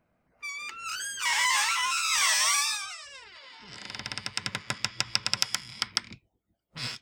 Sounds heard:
squeak, door, domestic sounds and home sounds